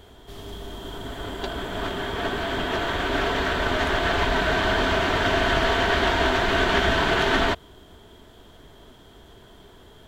Extractor fan turn on
Wall mounted extractor fan being turned on by pull chord.